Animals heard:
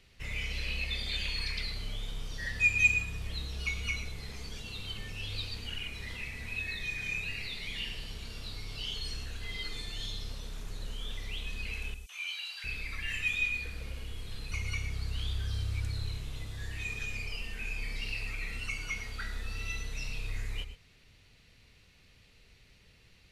Iiwi, Red-billed Leiothrix